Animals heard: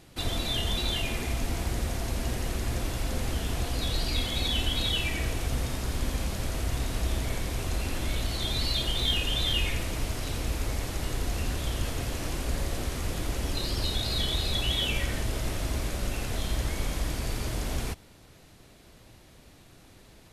Veery